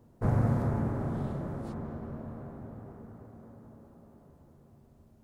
impact-reverse-soft
The reverse of a bass drum audio tail leading into a slow attacking, reverb-laden drum impact.
intro, drum, orchestral, hit, reverse